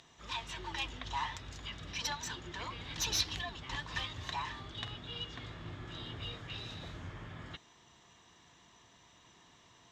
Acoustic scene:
car